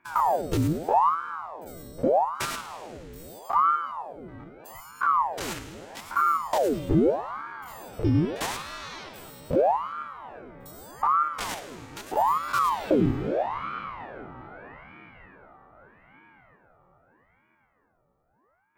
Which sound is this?
loop meditations mix 2
hotter drum loop and overall level